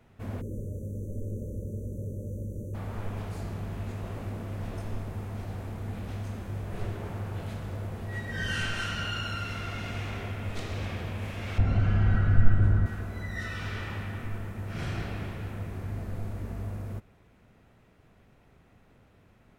Room Tone Centro Cultura Galapagar
Centro, Cultura, Galapagar, Indistria, Room, Tone